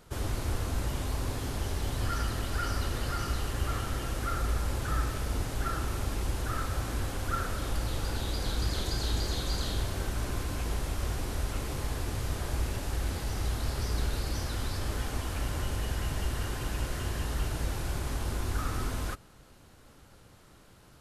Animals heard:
American Crow, Common Yellowthroat, Northern Cardinal, Ovenbird